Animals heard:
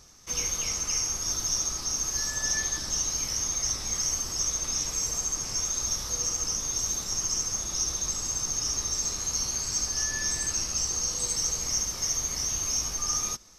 Black-throated Antbird, Blue-gray Saltator, Cinereous Tinamou, Gray-fronted Dove, Undulated Tinamou, White-winged Becard